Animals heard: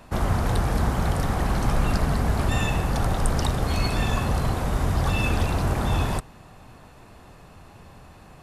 Blue Jay